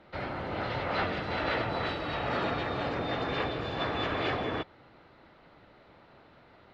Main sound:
airplane